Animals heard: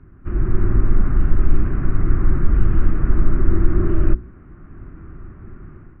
Red-eyed Vireo